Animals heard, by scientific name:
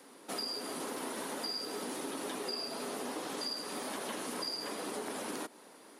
Acheta domesticus